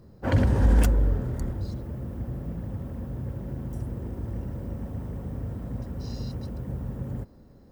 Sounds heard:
engine starting, engine